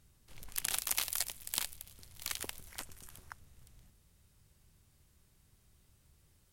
Ice Crack 3
foley, ice, crack, break, ice-crack, melt